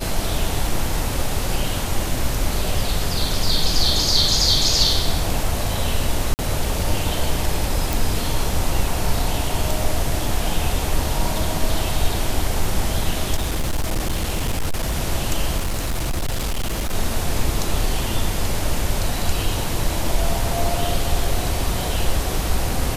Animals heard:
Black-throated Green Warbler, Ovenbird, Red-eyed Vireo